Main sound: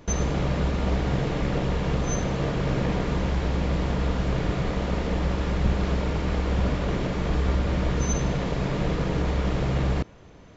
fan